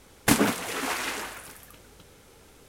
Large Splash
a larger water splash, recorded on a Zoom H4n
splash, splashing, water